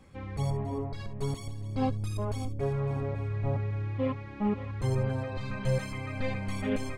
Tisserand-RainyCityAmbience
instrumental, jingle, movie, loop, ambience